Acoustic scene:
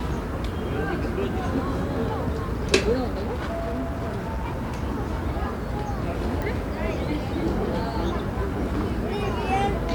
residential area